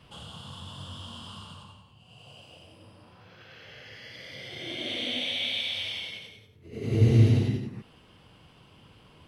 I made disgusting noises with my mouth to sound like a monster and did some pitch lowering and what not.
grrroooahhhhsuuguhhhh aaaaaaauhhh ggghhuuhaaa *monster for "use the sound file for whatever you want"